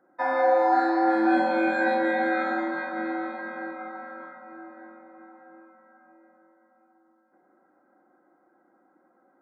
Distorted glass pads on a 3 note sound
Recorded and processed in Audacity